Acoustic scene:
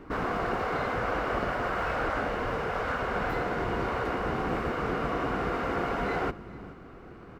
subway